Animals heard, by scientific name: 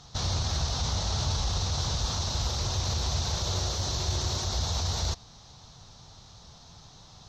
Magicicada cassini